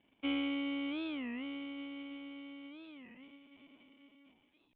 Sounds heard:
gong, percussion, musical instrument, music